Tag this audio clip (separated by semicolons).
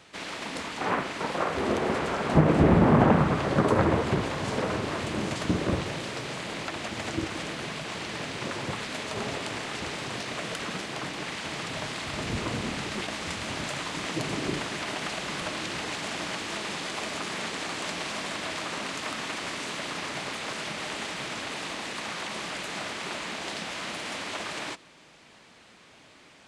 thunderstorm; field-recording; rain; soundeffect; thunder